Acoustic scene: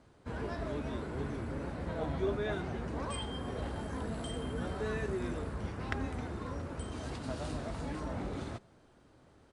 residential area